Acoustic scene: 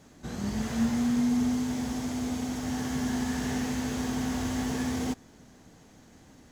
restroom